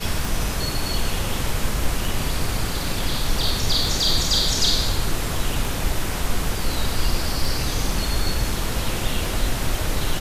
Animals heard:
Black-throated Blue Warbler, Black-throated Green Warbler, Ovenbird, Pine Warbler, Red-eyed Vireo